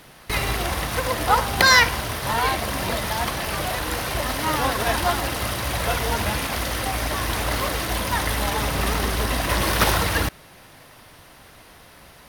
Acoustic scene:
park